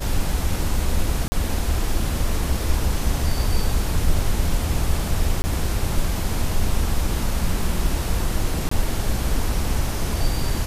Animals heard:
Black-throated Green Warbler